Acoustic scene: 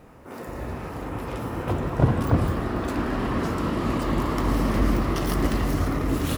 residential area